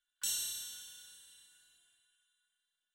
eventsounds3 - high bleeps 4a
I made these sounds in the freeware midi composing studio nanostudio you should try nanostudio and i used ocenaudio for additional editing also freeware
startup, application, bleep, click, sfx, game, clicks, effect, blip, intro, intros, bootup, desktop, event, sound